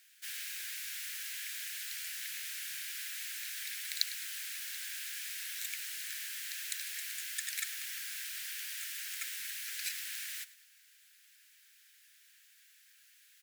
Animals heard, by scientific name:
Pachytrachis gracilis